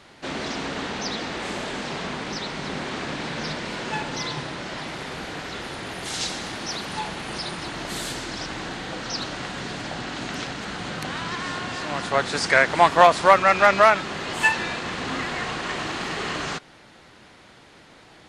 nyc 5thave west14thst runrun
Walking on 5th Avenue and West 14th Street in New York City recorded with DS-40 and edited in Wavosaur.
urban, new-york-city, field-recording, ambiance